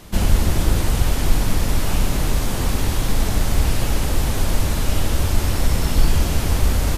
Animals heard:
Black-throated Green Warbler